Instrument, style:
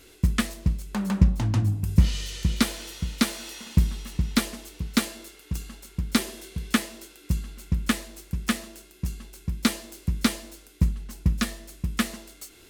drum kit, rock